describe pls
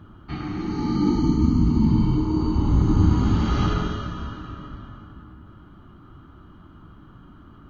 Sort of an unearthly drone, with a bit of a growl near the end.
scary, drone, unearthly, creepy